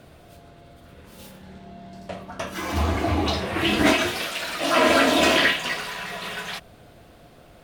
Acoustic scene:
restroom